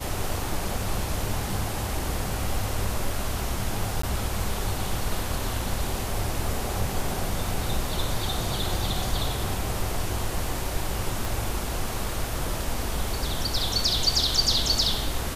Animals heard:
Ovenbird